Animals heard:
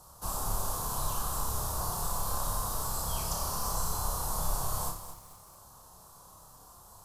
Black-throated Blue Warbler, Golden-crowned Kinglet, Red-eyed Vireo, Veery